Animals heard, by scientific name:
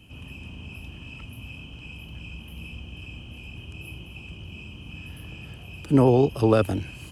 Oecanthus fultoni